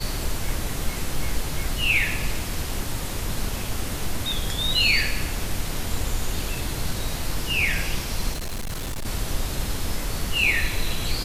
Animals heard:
Black-throated Blue Warbler, Pileated Woodpecker, Veery, White-breasted Nuthatch, Winter Wren